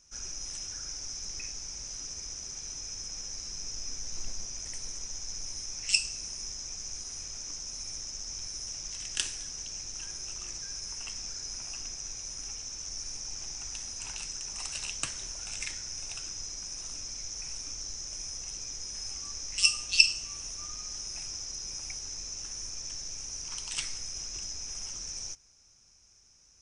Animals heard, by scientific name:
Dendropsophus minutus, Leptodactylus podicipinus